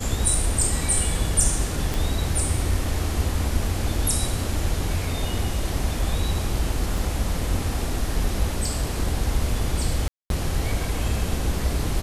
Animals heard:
Eastern Wood-Pewee, Wood Thrush